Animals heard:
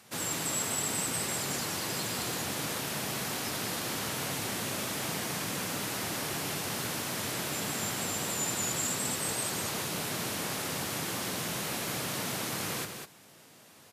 Golden-crowned Kinglet, Yellow-rumped Warbler